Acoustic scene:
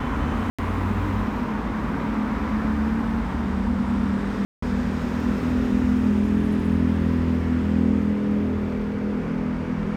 street